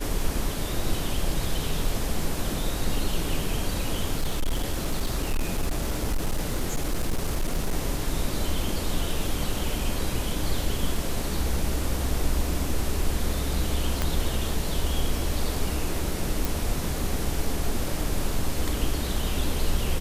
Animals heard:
Purple Finch, Unknown